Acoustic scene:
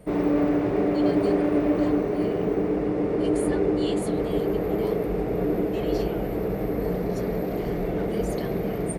subway